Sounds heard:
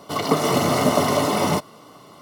running water